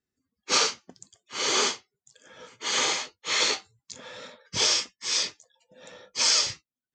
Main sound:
sniff